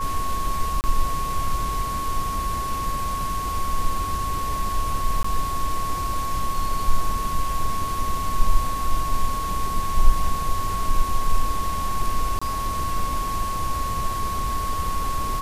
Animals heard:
Black-throated Green Warbler